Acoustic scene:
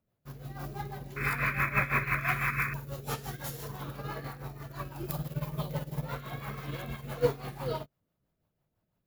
restaurant